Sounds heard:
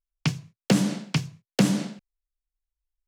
bass drum, snare drum, drum, percussion, musical instrument, music